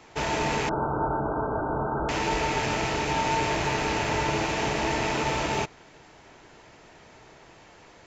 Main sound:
fan